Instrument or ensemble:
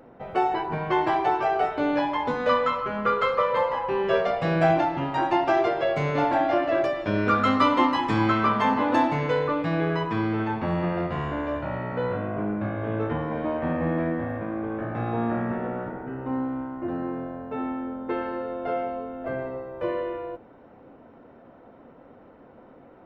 solo piano